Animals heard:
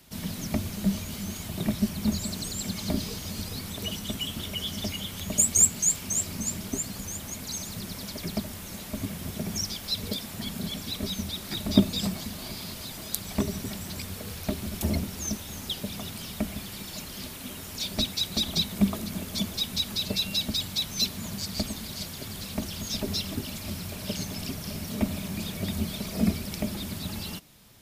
Red-cheeked Cordonbleu, Scarlet-chested Sunbird